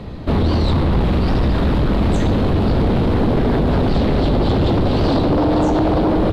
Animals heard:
Great Kiskadee